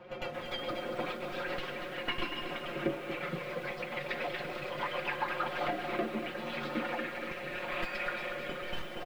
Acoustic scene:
kitchen